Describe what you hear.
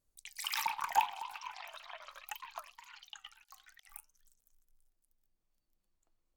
Water running, or being poured into a mug
aqua, bottle, filling, fluid, Liquid, pour, pouring, splash, stream, trickle, water